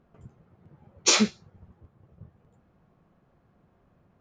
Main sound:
sneeze